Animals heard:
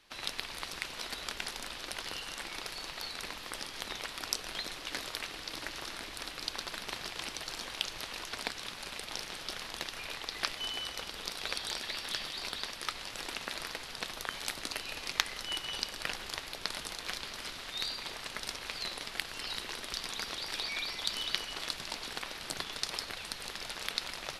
Apapane, Hawaii Amakihi, Iiwi